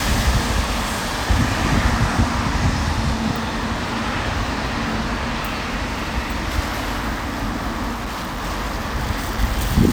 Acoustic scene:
street